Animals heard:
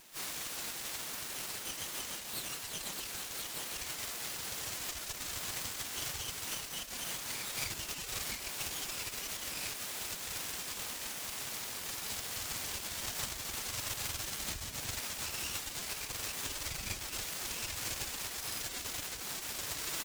Chinese Hwamei, Eurasian Skylark, Hawaii Amakihi